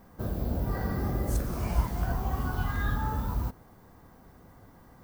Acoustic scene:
residential area